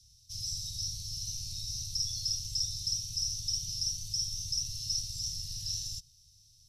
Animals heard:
Cinereous Tinamou, Cobalt-winged Parakeet, Piratic Flycatcher, unidentified bird